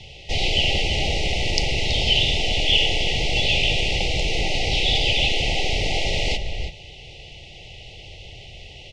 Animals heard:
American Crow, Red-eyed Vireo